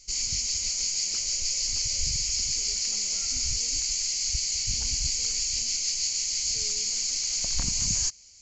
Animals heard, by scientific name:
Cicada orni